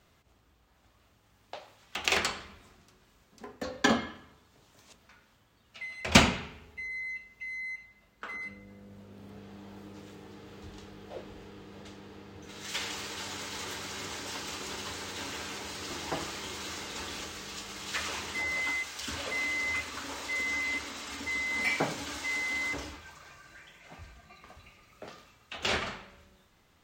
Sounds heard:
cutlery dishes, footsteps, microwave, running water